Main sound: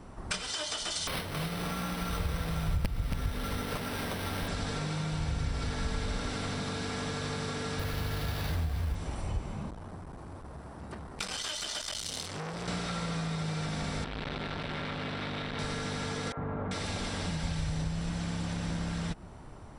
doorbell